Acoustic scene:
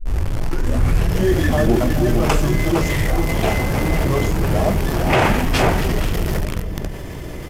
crowded indoor